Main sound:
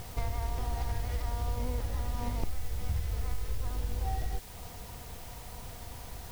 mosquito